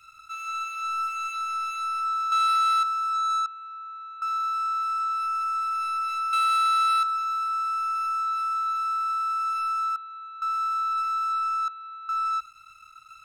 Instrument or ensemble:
baroque soprano recorder